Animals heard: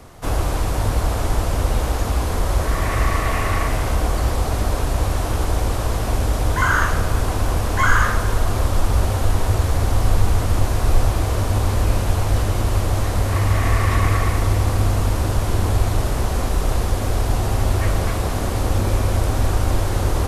Red-bellied Woodpecker, unidentified bird